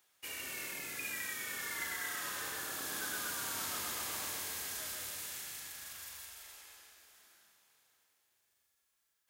The third render of a SunVox module chain with feedback loops through granular pitch reduction.